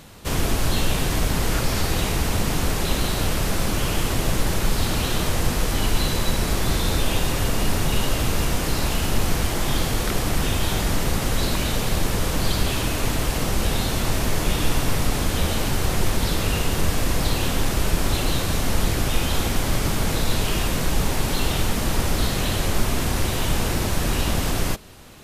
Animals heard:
Red-eyed Vireo, White-throated Sparrow